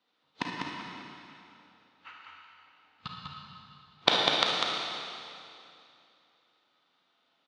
Opening and closing a plastic eyeglass case. Recorded in Samson Go Mic. Post-processed in Audition.
Recorded by Joseph